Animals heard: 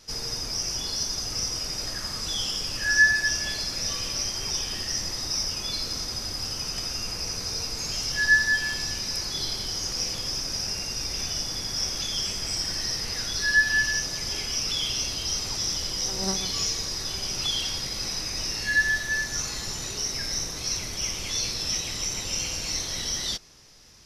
Black-billed Thrush, Boat-billed Flycatcher, Chestnut-winged Foliage-gleaner, Dusky-headed Parakeet, Russet-backed Oropendola, Striped Cuckoo, White-winged Becard, unidentified bird